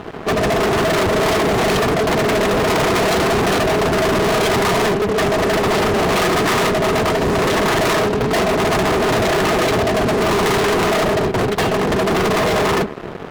This is a recording of an 1870s-era cider press. It's hand-cranked. I used it for the sound of an evil conveyor belt.
Recorded on a Samsung Galaxy J7 while I save up for a real recorder.